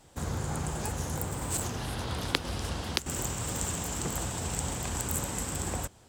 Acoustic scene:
street